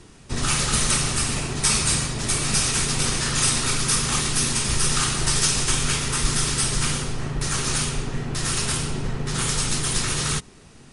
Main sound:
washing machine